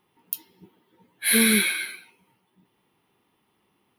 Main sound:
sigh